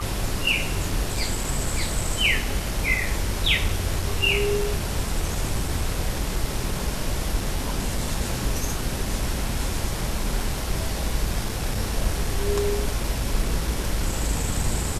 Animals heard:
Streaked Saltator, White-tipped Dove, Yellow-faced Grassquit